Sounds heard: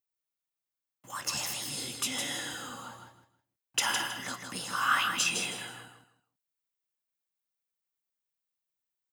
whispering, human voice